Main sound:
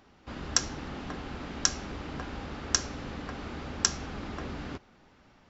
valve